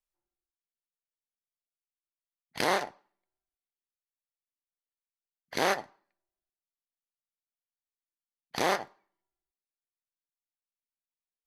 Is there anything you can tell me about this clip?
Impact wrench - Start 4
Unbranded impact wrench started four times in the air.
motor, pneumatic, pneumatic-tools, tools, work